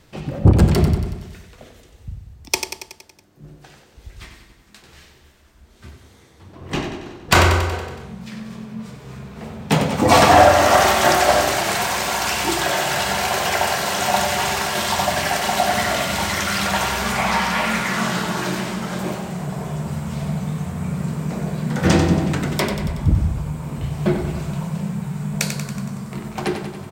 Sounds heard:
door open close, footsteps, light switch, running water, toilet flushing